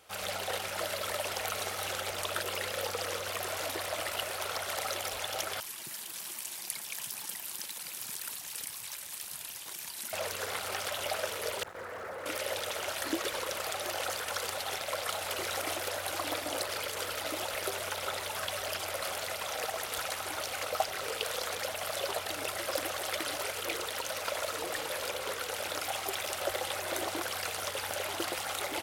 Close micing of a stream at Montana de Oro state park in California, USA. There's some airplane noise in this one.
bubble, hike, natural